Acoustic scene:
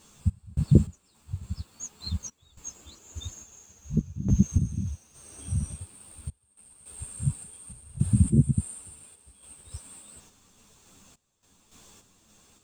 park